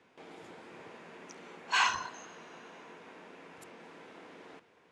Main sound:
sigh